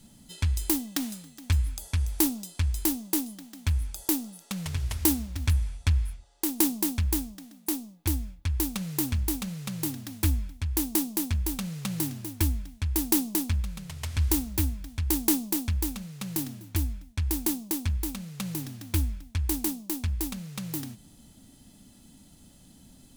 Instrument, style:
drum kit, afrocuban